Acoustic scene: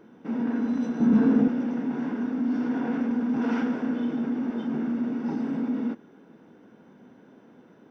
subway